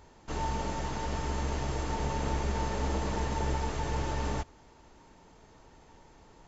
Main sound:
fan